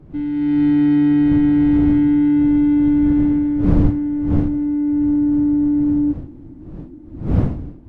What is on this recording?
Dist sng D 4th str
D (4th) string.
guitar-notes, single-notes, distorted, guitar, distorted-guitar, distortion